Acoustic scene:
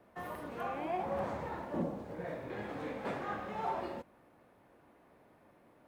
restaurant